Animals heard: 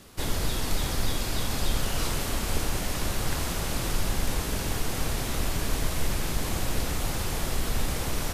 Ovenbird